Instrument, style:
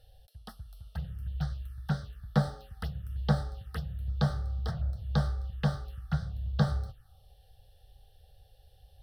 drum kit, punk